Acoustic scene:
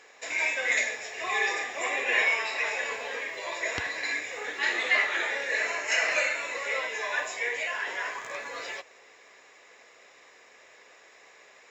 crowded indoor